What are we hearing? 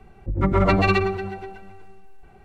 violin impulse
violin processed samples remix